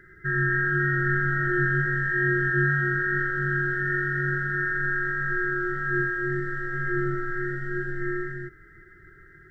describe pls
oboe processed sample remix